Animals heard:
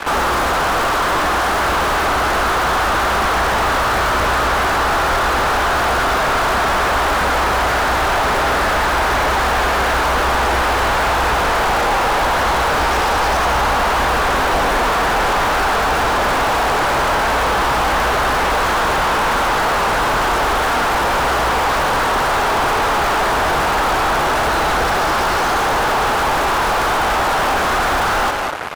Black-throated Blue Warbler